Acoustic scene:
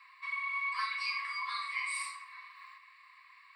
subway